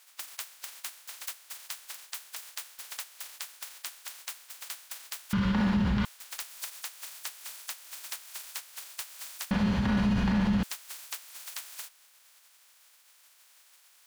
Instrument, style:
drum kit, punk